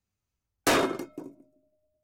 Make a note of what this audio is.
Pan Hit
hit, hits, pan